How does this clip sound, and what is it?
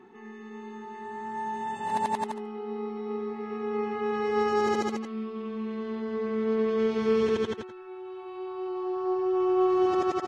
EVM grand piano sounding nice
reversed-piano, melodic